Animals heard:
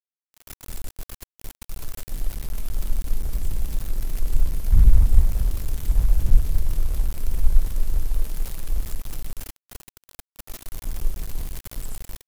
White-crowned Sparrow